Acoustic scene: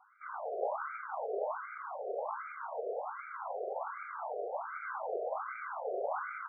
subway station